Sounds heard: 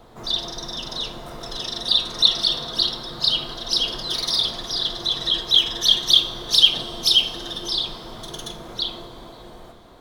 bird vocalization and bird call and bird song, bird, wild animals, animal